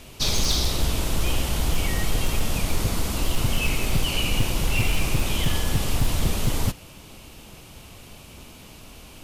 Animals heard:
American Robin, Ovenbird, Ruffed Grouse, Wood Thrush